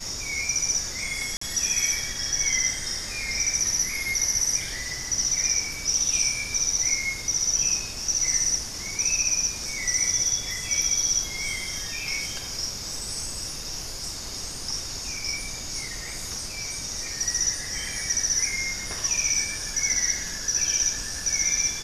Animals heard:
Amazonian Grosbeak, Buff-throated Woodcreeper, Cinereous Tinamou, Cinnamon-throated Woodcreeper, Grayish Mourner, Scale-breasted Woodpecker, White-necked Thrush, unidentified bird